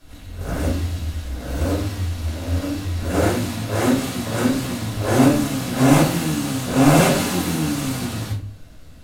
V8 Lotus Sports Car Auto Engine Revs
Sports car revving engine. Thanks to user wikusv for the recording. I did some de-clipping and M-S matrixing to turn it into a stereo file.
revving, sports-car, car-engine, engine-revs